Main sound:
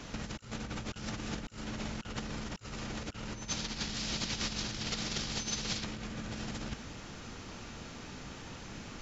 valve